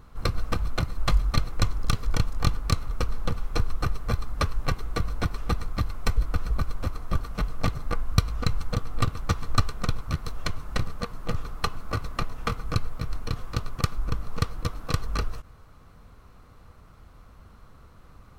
Scratching wood
scratching the edge of a longboard deck
longboard, scratching